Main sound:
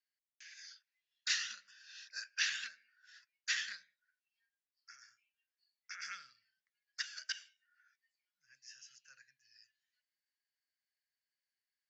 cough